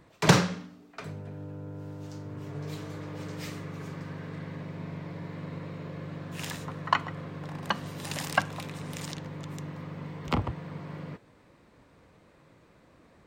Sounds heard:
microwave